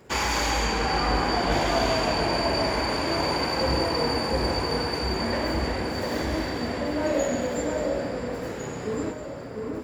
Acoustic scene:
subway station